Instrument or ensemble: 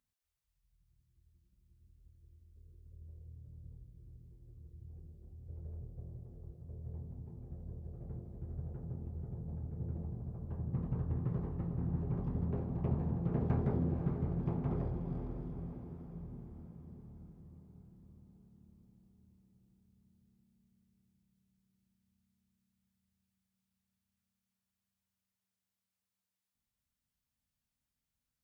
bass drum